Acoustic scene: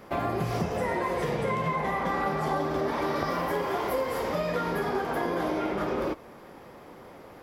crowded indoor